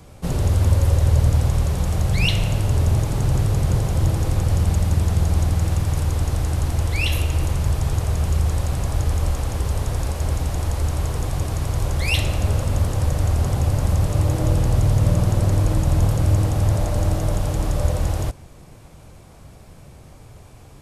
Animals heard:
Great Crested Flycatcher